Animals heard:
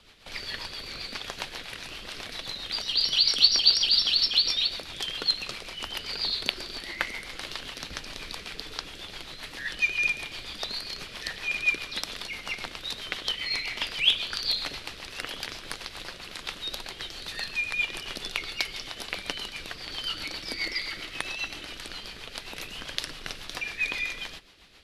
Apapane, Hawaii Amakihi, Iiwi, Omao